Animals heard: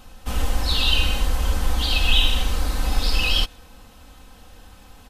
Northern Parula, Red-eyed Vireo